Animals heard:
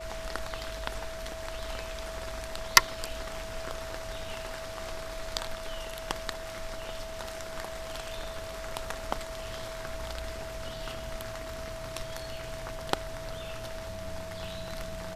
Red-eyed Vireo